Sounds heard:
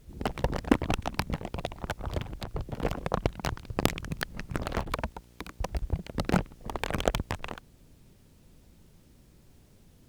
crumpling and crinkling